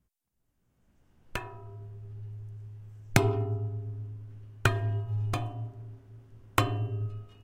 Metal Fire Escape
This sound is of a palm striking the steps of a fire-escape to create a ringing tone
palm, aip09, strike, stairs, fire-escape, banging, stanford-university, stanford, metal